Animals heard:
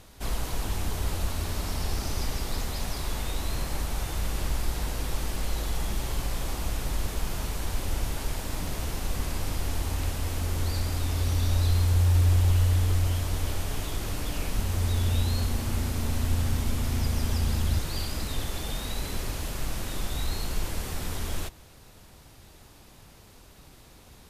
Black-throated Blue Warbler, Chestnut-sided Warbler, Eastern Wood pewee, Scarlet Tanager